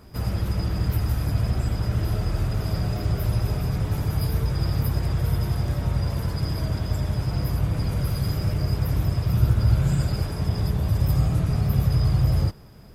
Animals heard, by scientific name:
Ornebius aperta